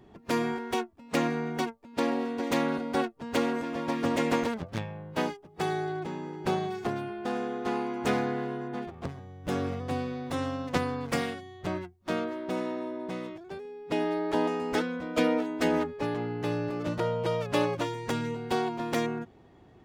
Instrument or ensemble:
acoustic guitar